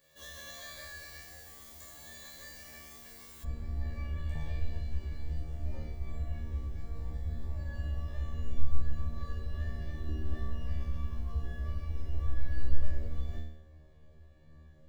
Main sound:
mosquito